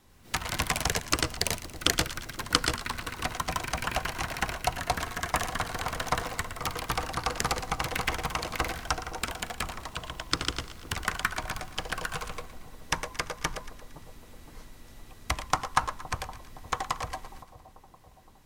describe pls
Typing sounds from an ALPS made SM-FKB401 "ALPSaver" which uses SKCCBJ switches.